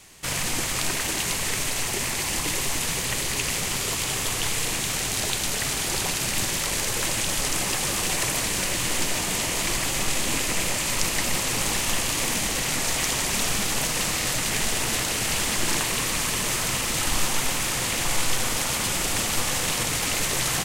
many fountains
We cross a long, narrow grassy strip and enter the main fountain area of the gardens. I walk along a wall with water flowing over it and with carved stone lion heads protruding from it spouting water into a trough along its base. There are occasionally larger fountains at the top of the wall, and in the middle of the row I climb some steps to one of them.
Recorded using a MicroTrack with the included "T" stereo mic.
fountains, gardens, longwood, ambience